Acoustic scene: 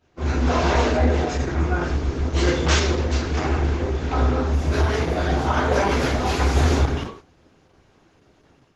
restaurant